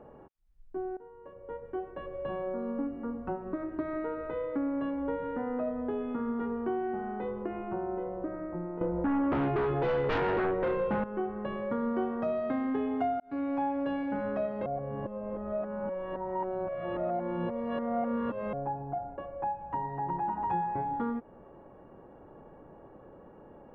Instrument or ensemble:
solo piano